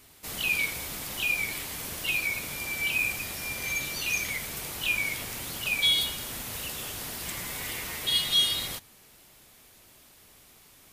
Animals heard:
Spotted Morning-Thrush